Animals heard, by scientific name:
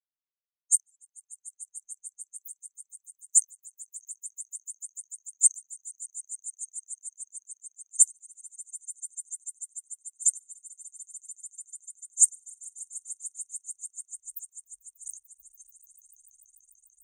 Psorodonotus macedonicus